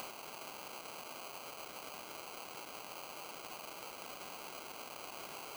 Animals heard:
Black-throated Blue Warbler, Ovenbird, Red-eyed Vireo